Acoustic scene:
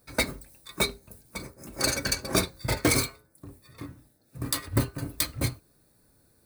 kitchen